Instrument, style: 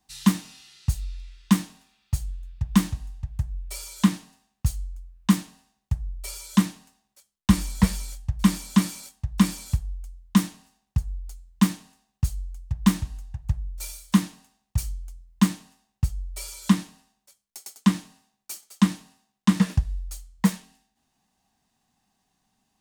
drum kit, funk